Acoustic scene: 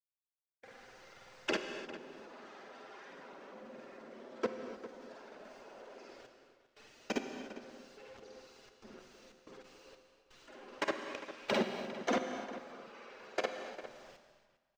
kitchen